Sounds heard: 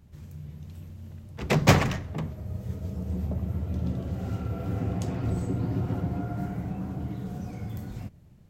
window open close